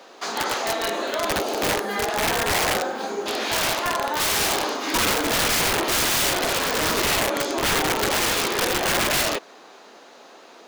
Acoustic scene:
cafe